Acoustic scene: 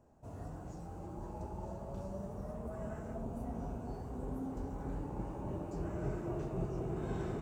subway